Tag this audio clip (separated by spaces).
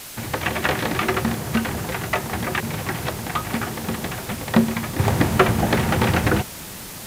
persistent rain rhythm skylight window